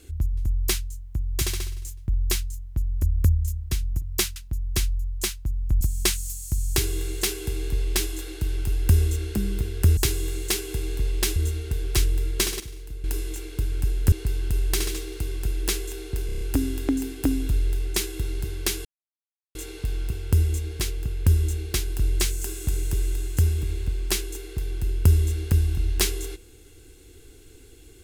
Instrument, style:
drum kit, latin